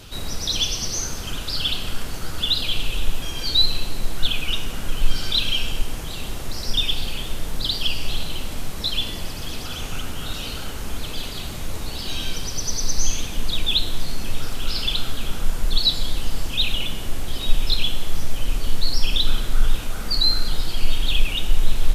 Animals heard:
American Crow, Black-throated Blue Warbler, Blue Jay, Red-eyed Vireo